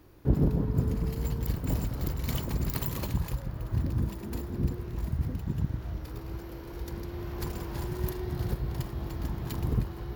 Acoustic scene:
street